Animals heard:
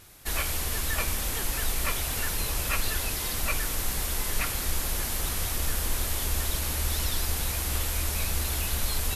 Erckel's Francolin